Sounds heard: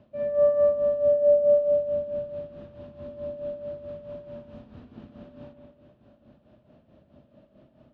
piano, keyboard (musical), musical instrument, music